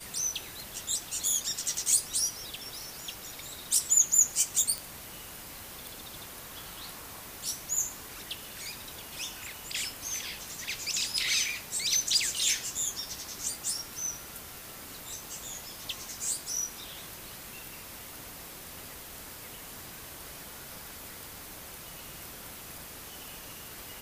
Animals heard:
African Gray Flycatcher, White-browed Sparrow-Weaver